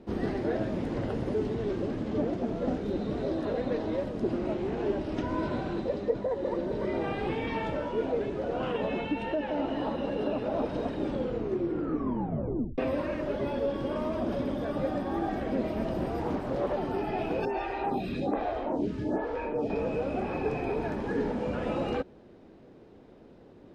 Cyclists Protest in June 2014, Chile
bicycle, demonstration, political, protest, protest-march, shouting